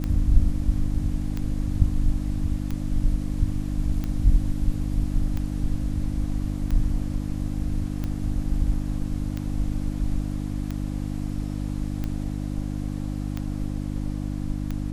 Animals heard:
unidentified bird